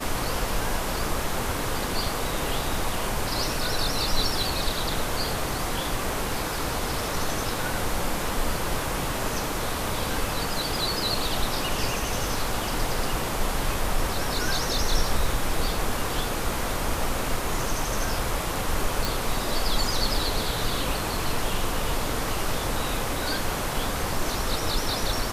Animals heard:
Dusky Flycatcher, MacGillivray's Warbler, Mountain Chickadee, Mountain Quail, Yellow-rumped Warbler